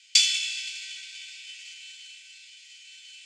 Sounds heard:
hi-hat, cymbal, percussion, musical instrument, music